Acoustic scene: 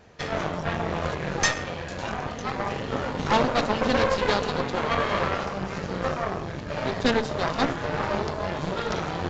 restaurant